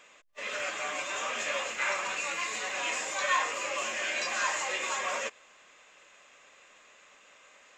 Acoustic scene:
crowded indoor